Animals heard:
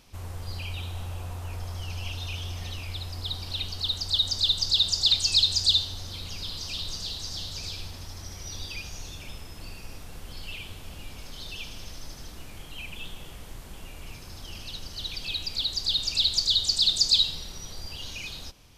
Black-throated Green Warbler, Dark-eyed Junco, Ovenbird, Red-eyed Vireo, Scarlet Tanager